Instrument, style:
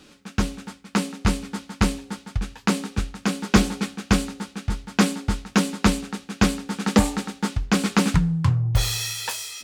drum kit, rock